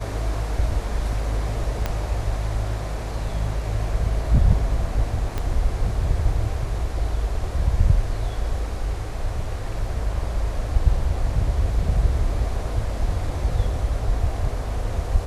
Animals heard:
Red-winged Blackbird